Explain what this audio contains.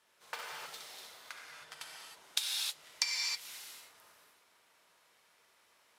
20141118 bike lock clicking H2nextXY
Sound Description: a bike lock was closed
Recording Device: Zoom H2next with xy-capsule
Location: Universität zu Köln, Humanwissenschaftliche Fakultät, Herbert-Lewin-Str. in front of the IBW building
Lat: 50.93361
Lon: 6.91094
Date Recorded: 2014-11-18
Recorded by: Rebecca Will and edited by: Darius Thies
This recording was created during the seminar "Gestaltung auditiver Medien" (WS 2014/2015) Intermedia, Bachelor of Arts, University of Cologne.